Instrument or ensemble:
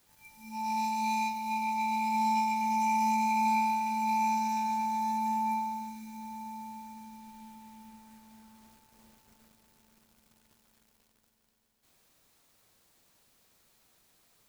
vibraphone